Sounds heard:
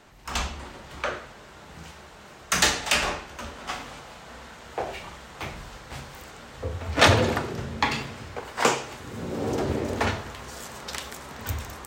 footsteps, wardrobe drawer open close, window open close